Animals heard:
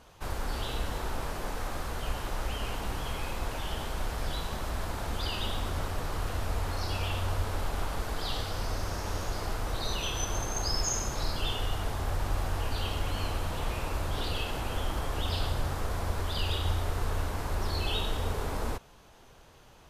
Black-throated Green Warbler, Northern Parula, Red-eyed Vireo, Scarlet Tanager